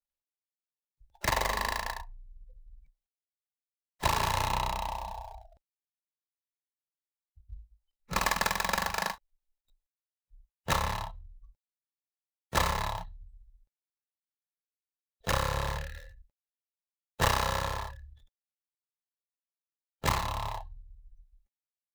Short twangs cleaned
Twanging a table knife on a desk, recorded with Minidisc and condenser mic indoors, approx 6" distance. Background noise removed with Audacity. Short metallic vibrating noises.
boing, knife, metal, twang, vibration